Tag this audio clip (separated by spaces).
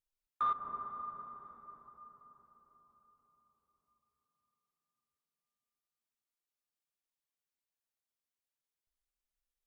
aquatic fx high processed sonar submarine under-water water